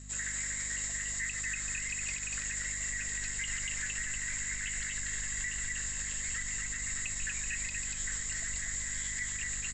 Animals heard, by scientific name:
Boana bischoffi, Elachistocleis bicolor, Scinax perereca, Sphaenorhynchus surdus